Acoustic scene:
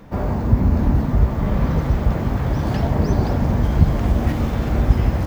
park